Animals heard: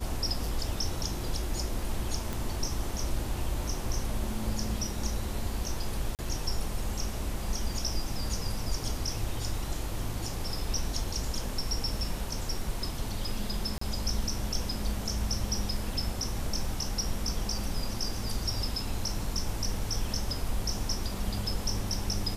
Eastern Chipmunk, Eastern Wood pewee, Yellow-rumped Warbler